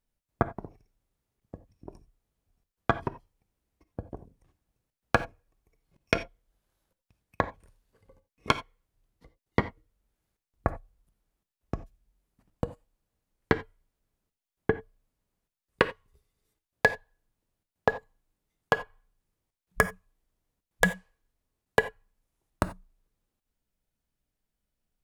golpes en madera
madera, close-up, percussive